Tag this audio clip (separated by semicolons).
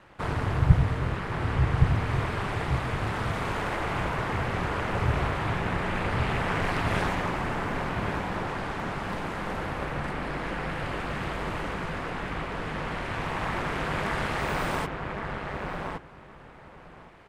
2012; bridge; cars; noise; Omsk; roar; rumble; Russia